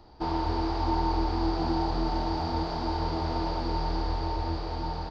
Dark Star Drone
synthdrone. Synth used: Plex. Probably useful for horror or sci-fi movies.
processed, soundscape, lo-fi, atmosphere, electronic, sci-fi, abstract, synth, electro, horror, ambience, drone, cinematic, effect, dark, suspence, pad, noise